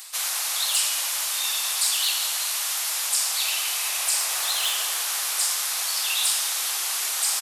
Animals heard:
Red-eyed Vireo